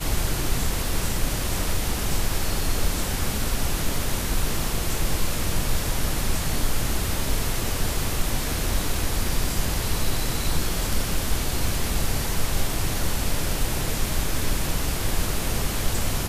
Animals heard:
Black-throated Green Warbler, Winter Wren